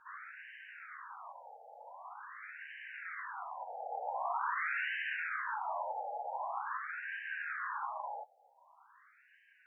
A stereo recording of a local road in my hometown.
cars, traffic, road